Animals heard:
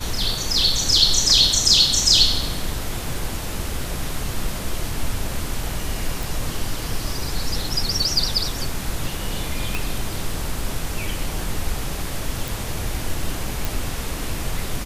Chestnut-sided Warbler, Ovenbird, Wood Thrush